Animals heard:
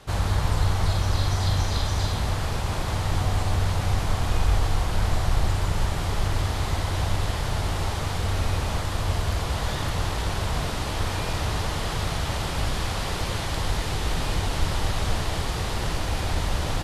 Ovenbird